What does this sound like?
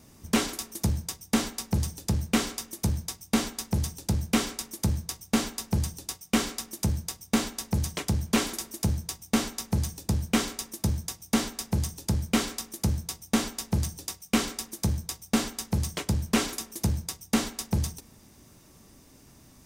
breakbeat with fills. Drum loop created by me, Number at end indicates tempo